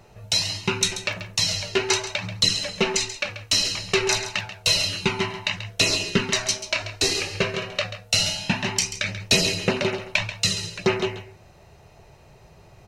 So, this file, the two to follow, are just me beating on a snare drum
and some other percussion stuff. The beats are stupid, but they're
really just meant to be sample sources.
diy, drum, homemade, sounds